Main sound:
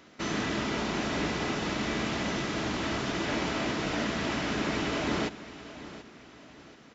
fan